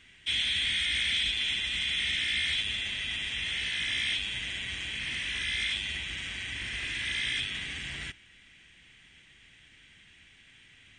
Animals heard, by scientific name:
Psaltoda mossi